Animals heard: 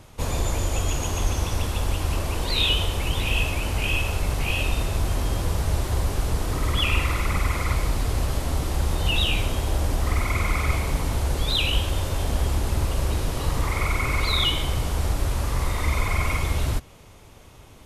Downy Woodpecker, Great Crested Flycatcher, Yellow-throated Vireo